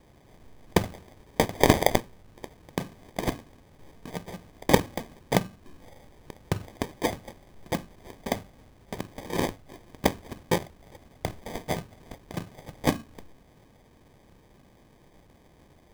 Shuffling on concrete: sport shoes. Recorded with a ZOOM H2 in a basement of a house, normalized with Audacity.